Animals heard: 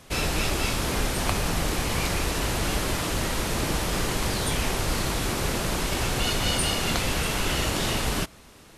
Bronze-winged Parrot